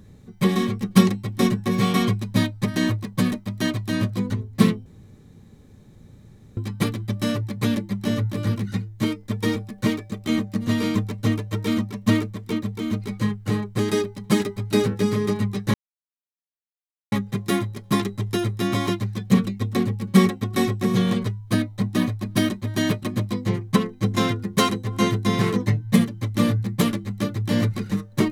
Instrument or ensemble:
acoustic guitar